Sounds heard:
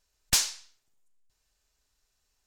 gunshot and gunfire, explosion